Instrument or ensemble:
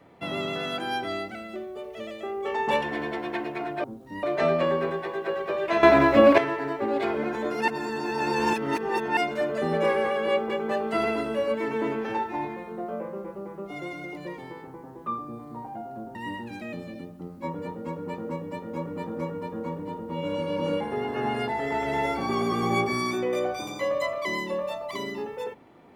accompanied violin